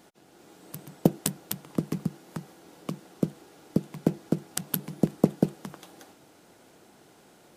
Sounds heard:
typing, domestic sounds and home sounds